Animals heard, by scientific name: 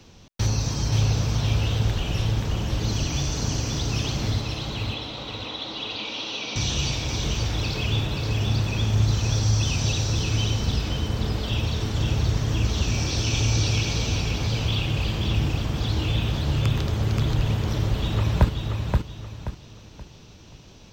Magicicada cassini